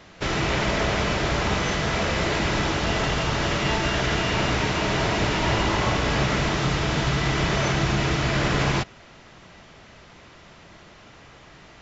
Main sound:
fan